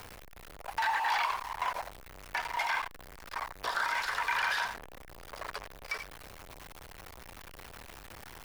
Wooden drink coasters being dropped together.